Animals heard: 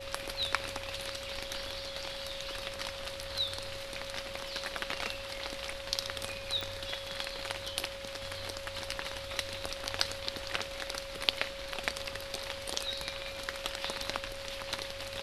Hawaii Amakihi, Iiwi